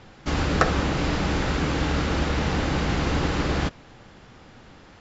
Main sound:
valve